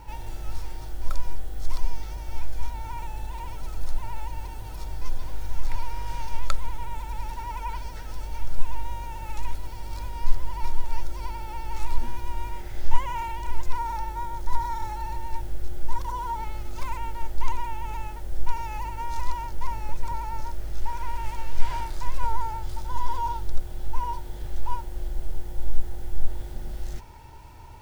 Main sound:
mosquito